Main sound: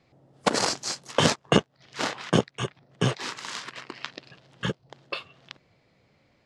throat clearing